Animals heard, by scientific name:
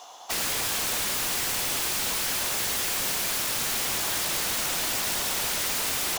Neotibicen tibicen